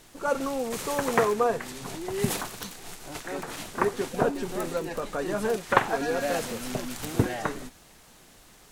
building Sharamentsa Equador
Recording of a building site in a vilage of the Shuar indians in Equador 2011
native-speak, indianer, alone, Mike-Woloszyn, primary-rainforest, equador, insects, speak, stereo, atmo, Woloszyn-Mike, field-recording, animals, building, junglebuildin-side, rainforest, Shuar, night, Woloszy, Tunk, ecuador, jungle, indians, indigenus